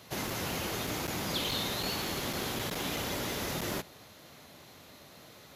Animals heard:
Blue-headed Vireo, Eastern Wood pewee, Red-eyed Vireo, Unknown